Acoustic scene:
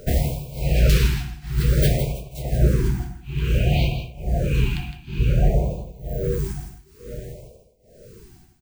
elevator